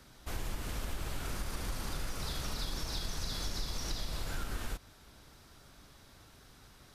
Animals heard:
American Crow, Ovenbird